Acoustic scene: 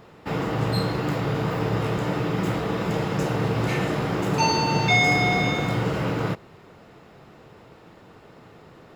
elevator